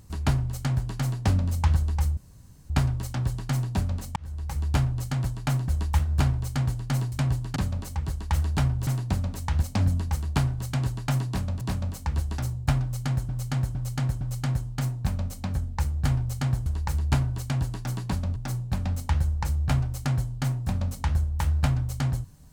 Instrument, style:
drum kit, latin